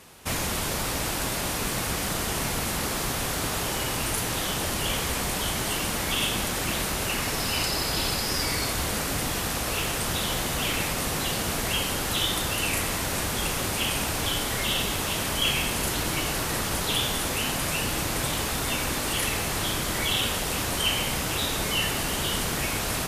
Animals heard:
Black-headed Grosbeak, Hermit Thrush, Orange-crowned Warbler